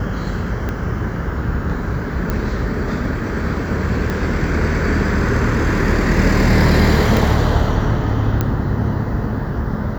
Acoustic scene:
residential area